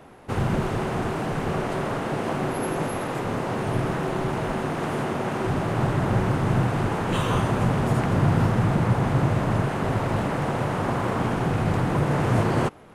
Mid-range field recording taken on Varick St. in Manhattan, New York, near the corner of King St.
The recording was made on a Saturday morning at about 6 AM and features flowing traffic with diverse cars, trucks and buses. Not many people are about at this hour, making for a nice, neutral backdrop for urban scenes.
Recording conducted with a Zoom H2, mics set to 90° dispersion.
ambience, ambient, bus, busy, car, cars, city, close-range, field-recording, morning, New-York, noise, noisy, NY, street, traffic, truck